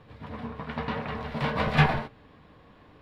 rocks rolling with metal rumble 5
Foley SFX produced by my me and the other members of my foley class for the jungle car chase segment of the fourth Indiana Jones film.
metal, rocks, rumble, rolling